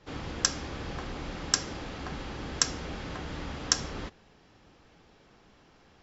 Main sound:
valve